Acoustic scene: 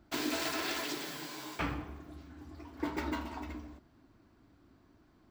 restroom